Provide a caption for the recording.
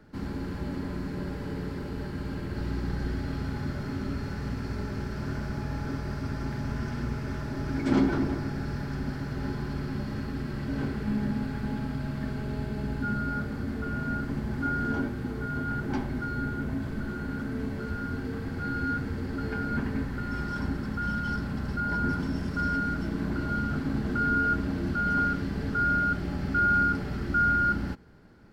AMB INT CONSTRUCTION FROM APARTMENT POV LOOP
Looping ambiance of Trucks and machinery building an apartment, early state, from inside another (finished) apartment by it. Recorded at approx. 5 meters from the window in front of the area with a Tascam Dr-40.
construction, engine, engines, inside, interior, machinery, truck, trucks